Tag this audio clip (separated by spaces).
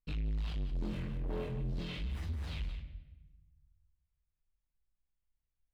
Reese Dubstep Drop Electronic Bass Dance